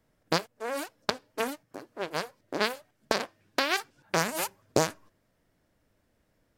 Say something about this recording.
Extremelly Farting
Not real fart
Microphone not been harmed (:
fart, smell, people, smelly, bad